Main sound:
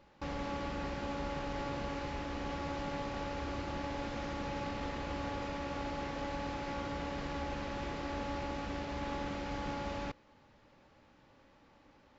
fan